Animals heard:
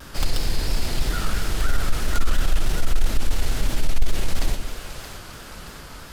American Crow, Pine Warbler